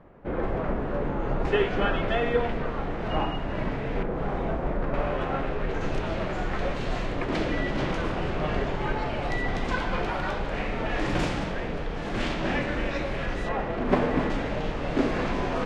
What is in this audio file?
Passenger security screening at San Francisco International Airport (SFO). This 56 second recording was captured behind the Terminal 3 TSA checkpoint on September 29, 2006, with pair of Sennheiser MKH-800 microphones in a mid-side arrangement (mixed here to conventional left-right stereo) and a Sound Devices 744T digital recorder.
airport, checkpoint, field-recording, homeland-security, security, sfo, tsa